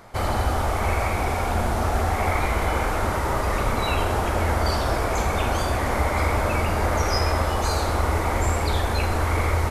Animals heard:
Gray Catbird, Song Sparrow